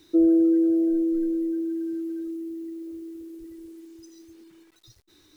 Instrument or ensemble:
strumstick